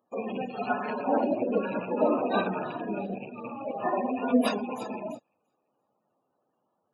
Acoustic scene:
crowded indoor